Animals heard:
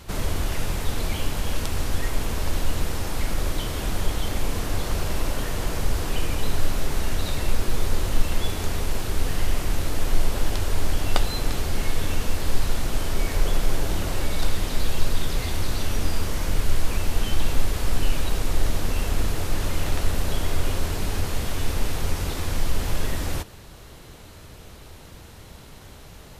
Black-throated Green Warbler, Ovenbird, Red-eyed Vireo